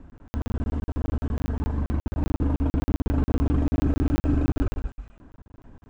forklift running for a short time then shutting it off